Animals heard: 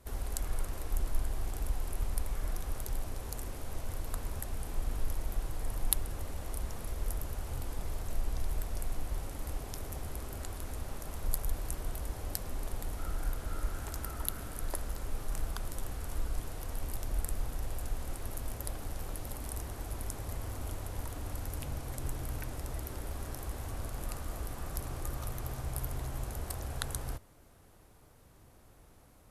American Crow